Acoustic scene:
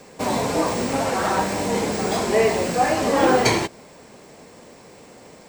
cafe